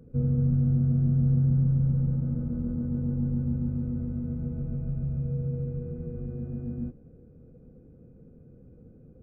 rev spaceship drone full wet resample 3 - deep
A deeper, more background version (lowered by convolving through a drum n bass kick drop fx from a song I did) - recording of a saucepan lid span on a ceramic tiled floor, reversed and timestretched then convolved with reverb.
All four samples designed to be layered together/looped/eq'd as needed.
background, space, fx, timestretched, drone, metallic, spaceship, grating, processed, reverb